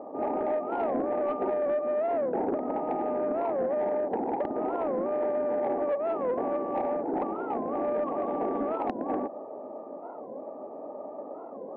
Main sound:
mosquito